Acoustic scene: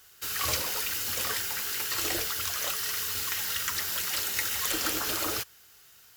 kitchen